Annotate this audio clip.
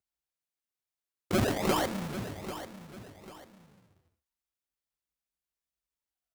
power-down-01
06.22.16: Synthesized FX, generic for powering down, losing a life, or in anyway shutting off a machine.